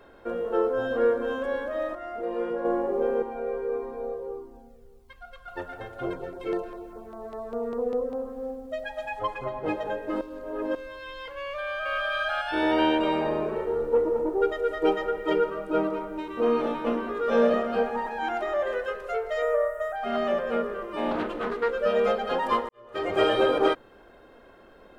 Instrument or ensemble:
wind octet